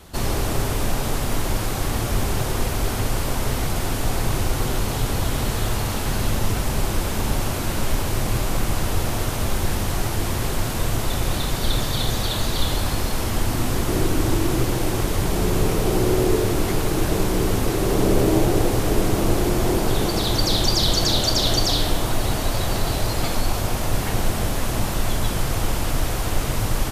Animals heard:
Ovenbird, Yellow-rumped Warbler